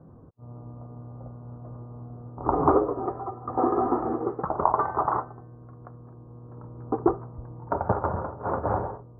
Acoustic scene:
kitchen